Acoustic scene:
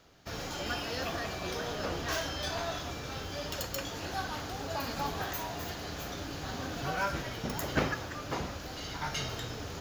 crowded indoor